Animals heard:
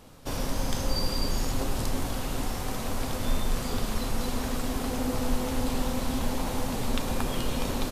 Black-throated Green Warbler, Hermit Thrush